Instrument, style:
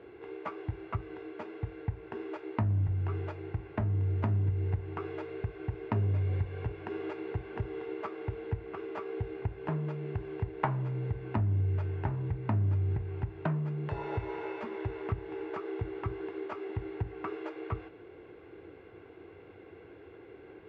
drum kit, latin